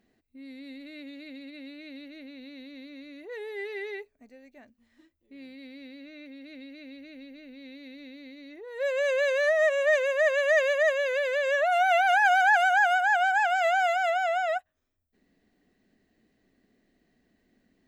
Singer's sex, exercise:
female, long tones